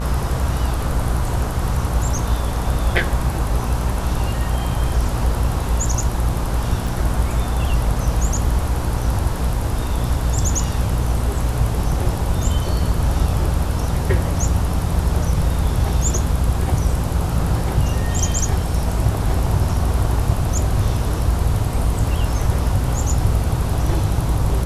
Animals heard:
Black-capped Chickadee, Wood Thrush, unidentified bird